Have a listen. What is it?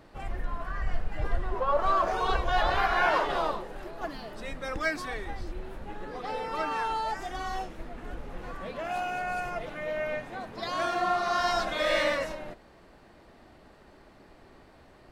Manifestació PAH: crits lladres
So enregistrat a la manifestació pel dret a l'habitatge a València, convocada per la Plataforma d'Afectades per les Hipotèques.
16 feb 2013
manifestaci, PAH, hipoteques, n, habitatge, imPAHrables, protests, protestes, Valencia, demonstration